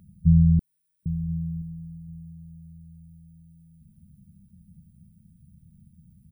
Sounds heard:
piano, keyboard (musical), musical instrument, music